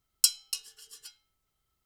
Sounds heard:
dishes and pots and pans, domestic sounds and home sounds